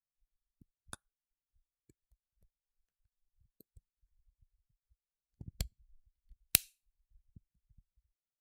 Weapons handling
Differents weapon manipulation created with various metal objets.
MANIPULATION, METAL, WEAPON